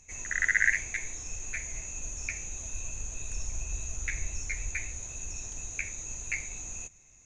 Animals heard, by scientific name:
Pithecopus azureus